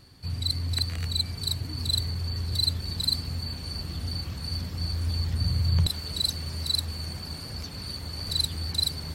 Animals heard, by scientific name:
Gryllus campestris